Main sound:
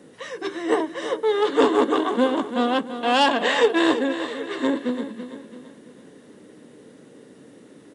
crying